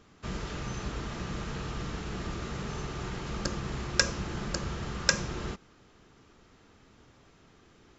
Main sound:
valve